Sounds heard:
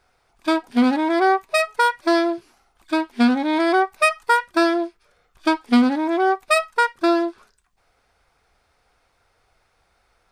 wind instrument and woodwind instrument, musical instrument, music